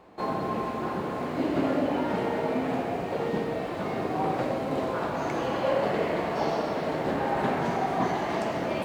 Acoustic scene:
subway station